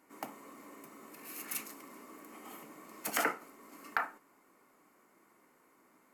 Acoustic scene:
kitchen